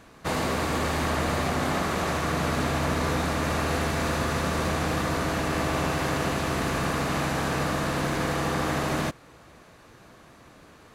A diesel powered train arrives at an outer-suburban station and departs.